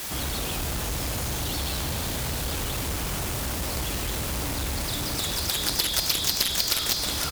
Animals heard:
American Crow, Black-capped Chickadee, Brown Creeper, Ovenbird, Red-eyed Vireo